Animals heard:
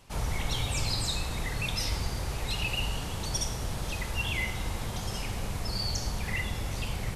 Gray Catbird